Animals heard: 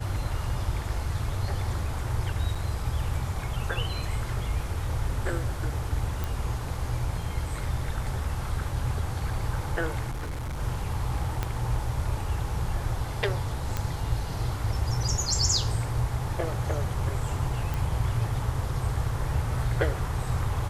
American Robin, Chestnut-sided Warbler, unidentified bird